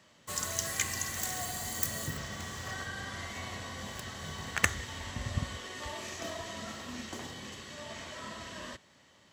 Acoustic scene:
restroom